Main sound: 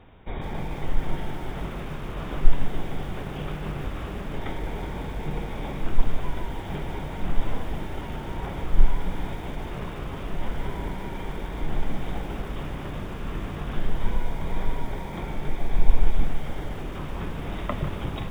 mosquito